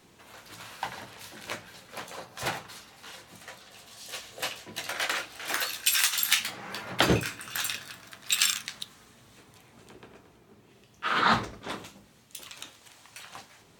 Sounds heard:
footsteps, keychain, wardrobe drawer open close, window open close